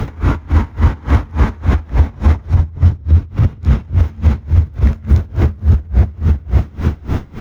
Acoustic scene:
street